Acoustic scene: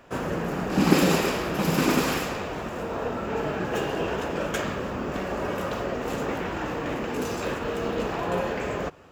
crowded indoor